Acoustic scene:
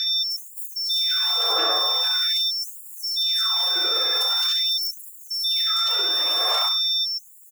crowded indoor